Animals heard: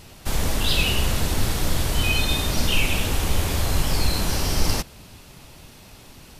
Black-throated Blue Warbler, Red-eyed Vireo, Wood Thrush